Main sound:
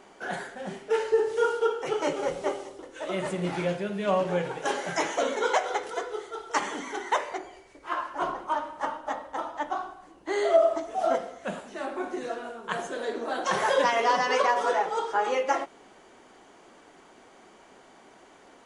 laughter